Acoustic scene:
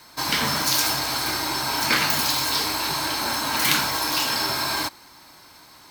restroom